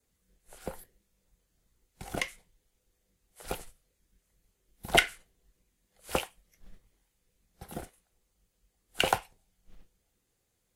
revolver holster 01
Holstering and unholstering a Colt 45 replica in a heavy leather holster.
colt, gun, holster, revolver, unholster